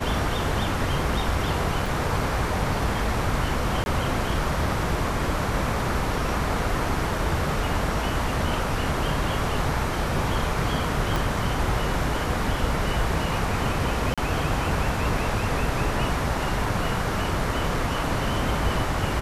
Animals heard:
Roadside Hawk